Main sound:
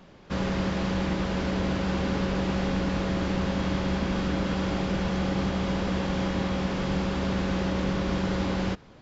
pump